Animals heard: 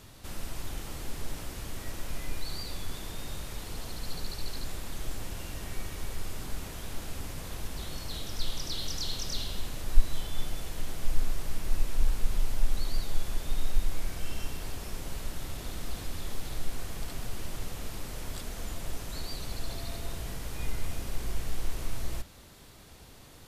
Eastern Wood pewee, Ovenbird, Pine Warbler, Wood Thrush